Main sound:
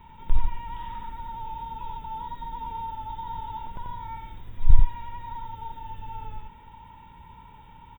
mosquito